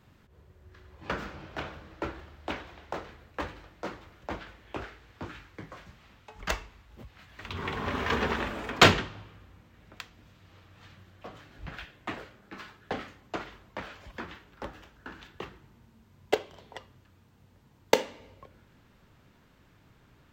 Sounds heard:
footsteps, light switch, window open close